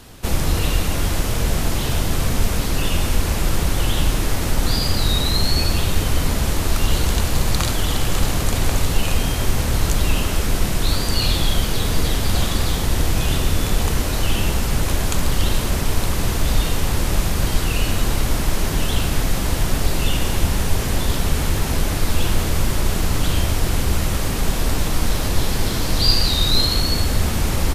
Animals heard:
Eastern Wood pewee, Ovenbird, Red-eyed Vireo